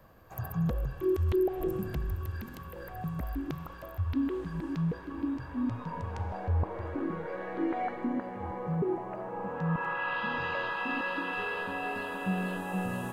OHC 370 - Bubbly
Bubbly Experimental Beat Liquid Effervescent
Liquid, Beat